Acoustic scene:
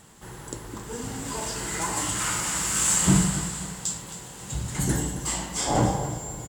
elevator